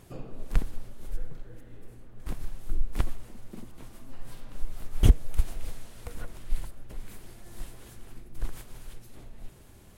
Jacket Rustle Aggressive 2
Jacket rustle 2. More aggressive
aggressive, hard, Jacket, rustle